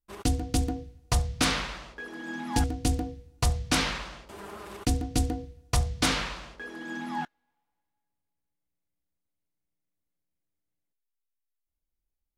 Breaks Beat 4811
A beat using a Breaks Kit/Sample at 117 BPM.
117, bass, beats, bpm, breaks, bumpin, cool, dub, egg, electronic, indian, kick, music, production, shaker, snare, snickerdoodle